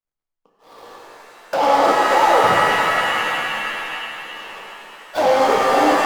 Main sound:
cough